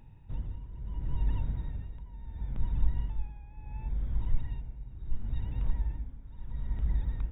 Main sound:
mosquito